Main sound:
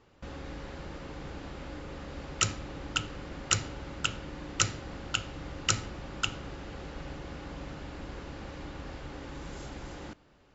valve